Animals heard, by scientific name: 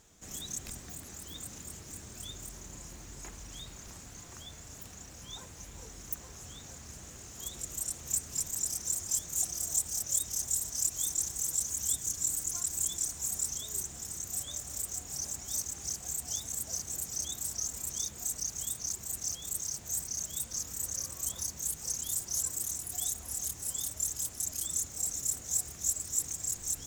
Pholidoptera aptera